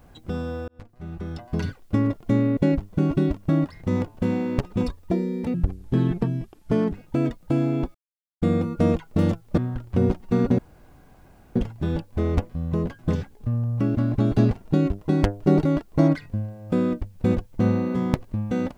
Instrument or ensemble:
acoustic guitar